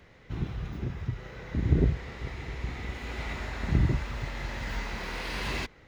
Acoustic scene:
residential area